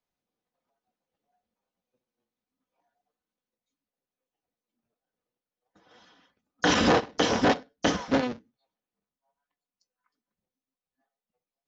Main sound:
cough